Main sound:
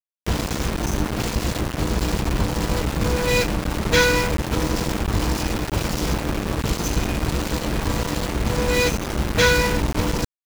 slide rail